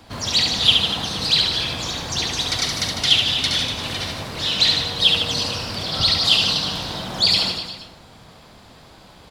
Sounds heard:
bird, wild animals, animal